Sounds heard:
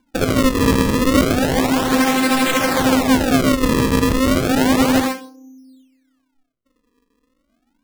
bowed string instrument, musical instrument, music